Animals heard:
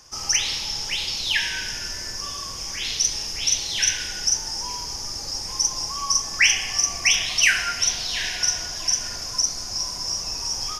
Black-capped Becard, Black-faced Antthrush, Screaming Piha, White-crested Spadebill